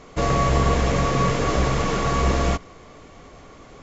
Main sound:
fan